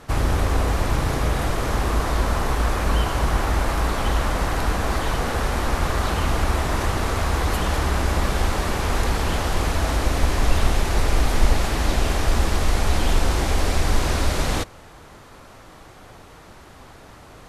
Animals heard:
Red-eyed Vireo